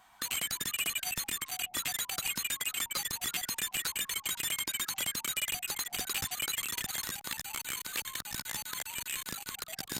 Weird HiFreq Digital BitCrushed Sound
Some kind of readout, computer thinking or calculating process.
soundeffect, electric, sounddesign, sound-design, strange, future, lo-fi, digital, computer, freaky, weird, sfx, glitch, abstract, electronic, noise, sci-fi